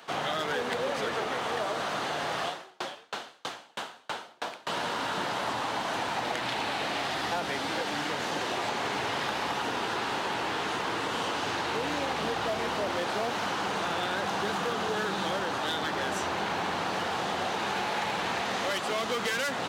Traffic AMB-T001 - hamilton ontario
traffic ambience made in hamilton ontario in january 2023